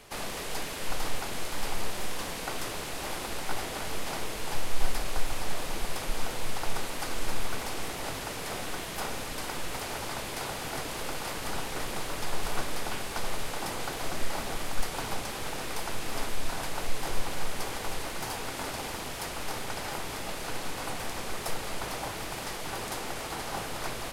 A rain & thunder lightning close & cars sirens loop
close, cars, lightning, weather, loop, storm